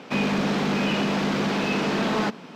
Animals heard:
Blue Jay